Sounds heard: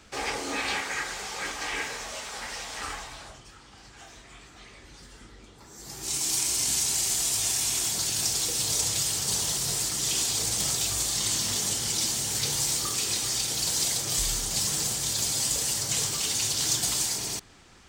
running water, toilet flushing